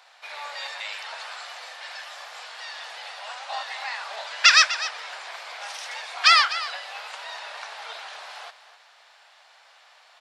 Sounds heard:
gull and seagull, bird, wild animals, animal